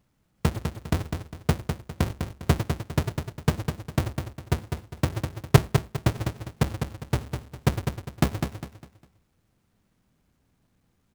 Footsteps Walking On Wooden Floor Fast Pace
Asphalt, Boots, Clothing, Concrete, Fabric, fast-pace, fast-speed, Floor, Foley, Footsteps, Hard-Floor, Hardwood-Floor, Heels, High-Heels, Man, Quiet, Running, Shoes, Sneakers, Staggering, Trainers, Trousers, Walk, Walking, Woman, Wood, Wooden, Wooden-Floor